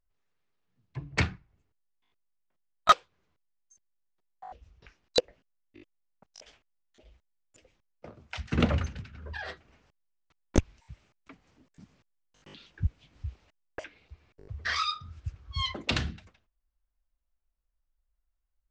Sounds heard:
door open close, footsteps, wardrobe drawer open close